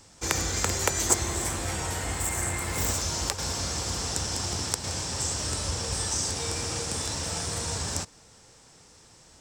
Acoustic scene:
street